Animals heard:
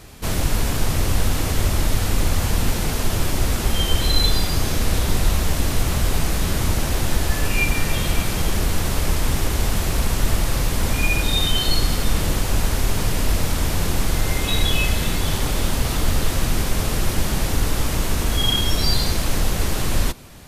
Hermit Thrush, Ovenbird